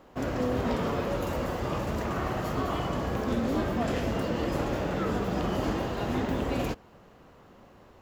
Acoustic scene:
crowded indoor